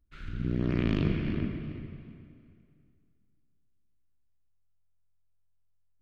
Tesla Monster - Growl
A bunch of sounds I came up while fiddling around on my synths..
Sounds almost like some electronic monster, creature or something like that to me.
aggressive, amp, amplified, creature, dissonance, distortion, dramatic, electric, electronic, growl, guitar, high, horror, massive, monster, screechy, stinger, synthetic